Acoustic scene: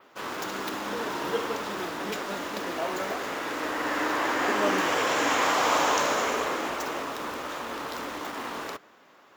street